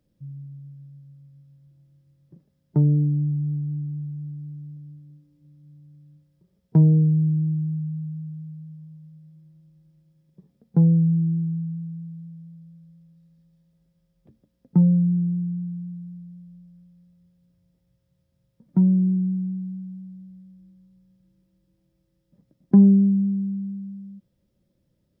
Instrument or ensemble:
electric guitar